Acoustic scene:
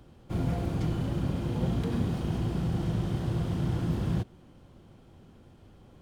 subway